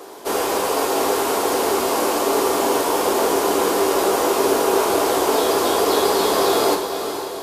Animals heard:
Ovenbird